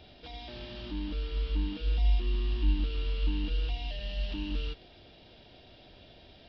SpySynth 2 - (140bpm)
This sound or sounds was created through the help of VST's, time shifting, parametric EQ, cutting, sampling, layering and many other methods of sound manipulation.
Ambiance, Ambient, Atmosphere, Bass, Cinematic, commercial, Drone, Drums, Loop, Looping, Pad, Piano, Sound-Design, Synth